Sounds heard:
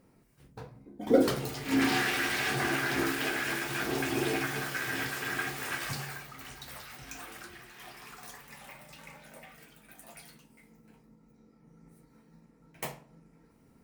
light switch, toilet flushing